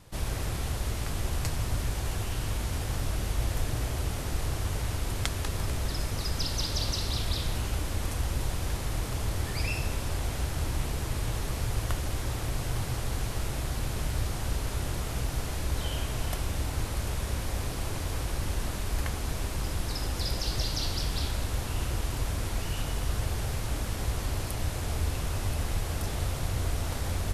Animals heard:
Great Crested Flycatcher, Northern Waterthrush